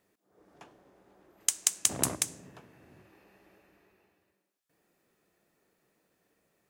Gas-Lit Stove
High-Quality recording of lighting a stove, including that roar from the flame's ignition.
fire, ignition, ignite, gas-lit, stove, burning, flame, stove-top, lighter